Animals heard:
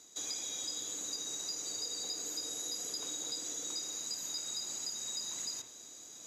Hauxwell's Thrush